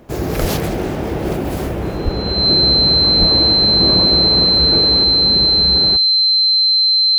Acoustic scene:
subway